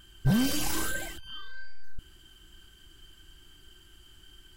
Laser Gun Recharge
This is the sound of a laser gun recharging.